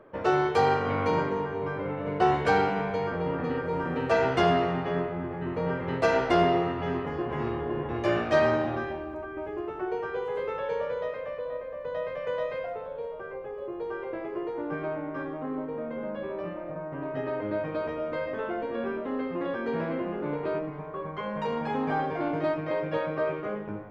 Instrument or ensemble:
solo piano